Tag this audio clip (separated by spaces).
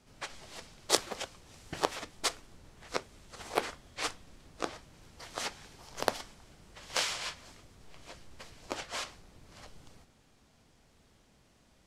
steps footsteps footstep